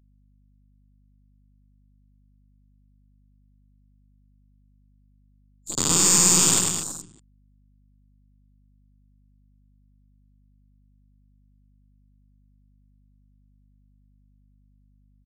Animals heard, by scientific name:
Eupholidoptera forcipata